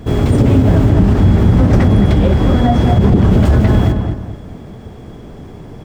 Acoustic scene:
bus